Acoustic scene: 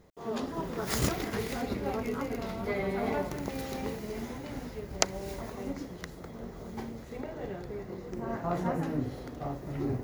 crowded indoor